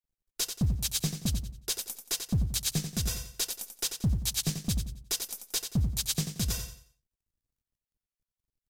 alger-drums
full drums track of El Salpôv's Alger track
track, full, alger, drums